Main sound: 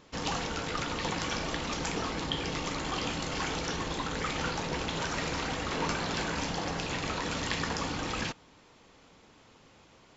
pump